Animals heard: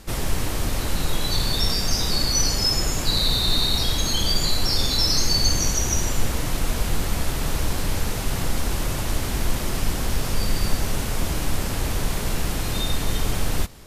Black-throated Green Warbler, Hermit Thrush, Winter Wren